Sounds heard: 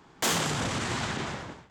boom, explosion